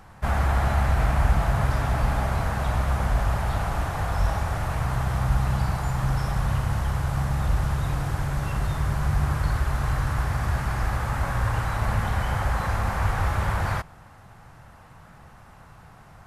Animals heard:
Gray Catbird